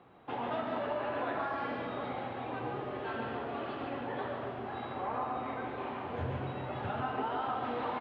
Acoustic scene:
subway station